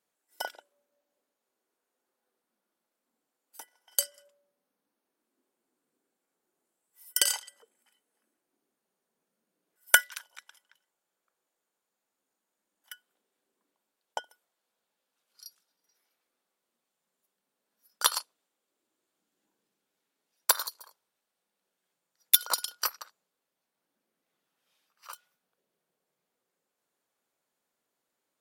bruits.chute.petite.urne.gravillons
different falls of a piece of faïence on light stones